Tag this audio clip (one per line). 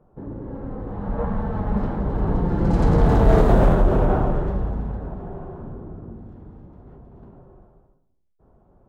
flyby
train
pass-by
woosh
vehicle
passby
whoosh
fly-by
sci-fi
passing
scifi
pass